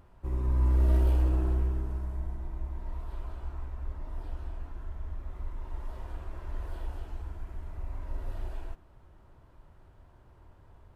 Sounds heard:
truck, motor vehicle (road), vehicle